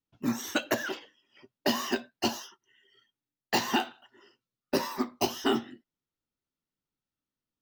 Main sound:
cough